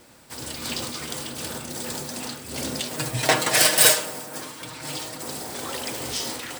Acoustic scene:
kitchen